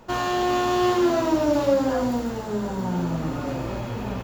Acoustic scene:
cafe